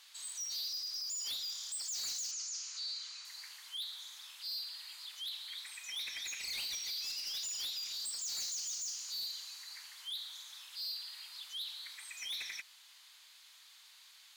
Birds Singing, Forest (Scotland)
Birds singing in a forest in the hermitage of braid local nature reserve Scotland.
Field-recording, ambient, singing, ambience, ambiance, birds